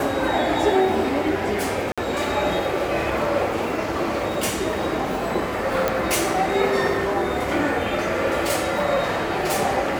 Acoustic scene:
subway station